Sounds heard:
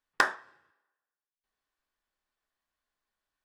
clapping, hands